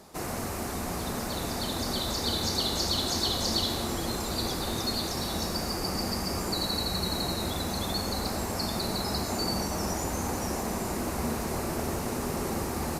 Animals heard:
Ovenbird, Winter Wren